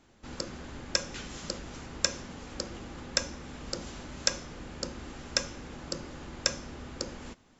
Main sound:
valve